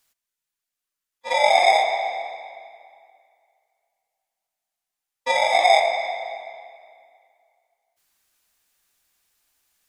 Metallic Chaos Noise (120bpm)
A part of the Metallic Chaos loop.
MachineDroid, Robot, Metallic, Noise, Terminator, loop, Ambient, Industrial, Factory, Metal